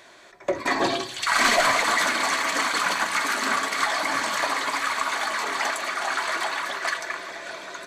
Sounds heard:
toilet flush, domestic sounds and home sounds